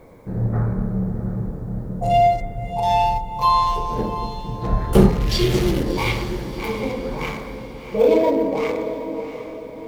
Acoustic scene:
elevator